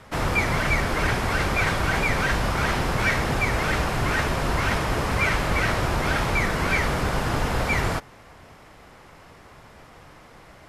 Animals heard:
Black-chested Jay